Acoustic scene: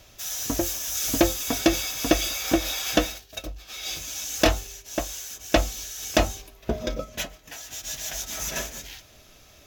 kitchen